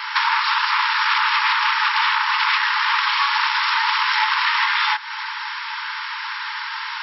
London Subway accordion music
Sound of London subway, where we can hear an accordion being played